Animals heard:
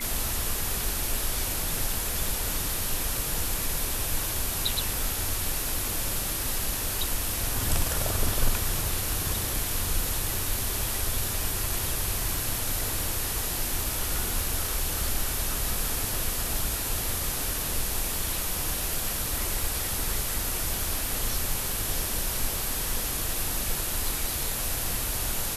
Eurasian Skylark